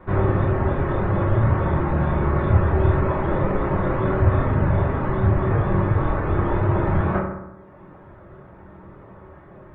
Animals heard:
Chestnut-capped Brushfinch